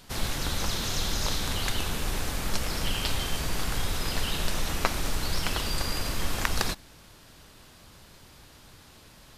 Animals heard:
Black-throated Green Warbler, Ovenbird, Red-eyed Vireo